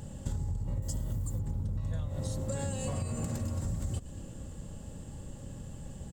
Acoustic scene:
car